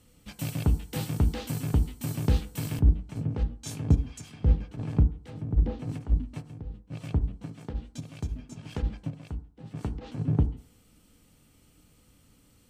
Different & Phase
Only the built in filter was used.All samples start with the unprocessed loop (VST Effect bypassed) and then the effect is switched on.This sample is a rhythmic loop running through the Trance Gate pattern gate and built in filter with LFO. Filter set to LP with very high settings on resonance, cutoff and modulation.This sample is a rhythmic loop running through the Trance Gate pattern gate and built in filter with LFO. Slightly different gate patterns and filter settings used to process the left and right channels, the phase on one of the channels was also inverted before mixing back.
drums, effect, filter, gate, lofi, loop, test, vst